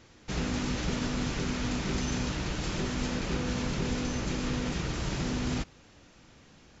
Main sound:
slide rail